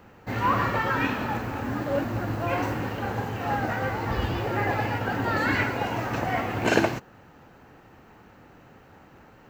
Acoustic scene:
park